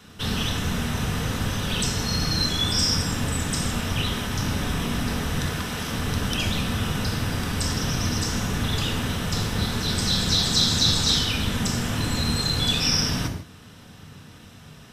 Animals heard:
Black-throated Blue Warbler, Black-throated Green Warbler, Blackburnian Warbler, Eastern Chipmunk, Ovenbird, Red-eyed Vireo, Yellow-rumped Warbler